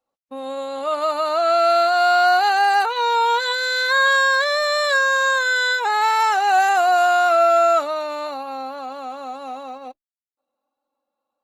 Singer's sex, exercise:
female, scales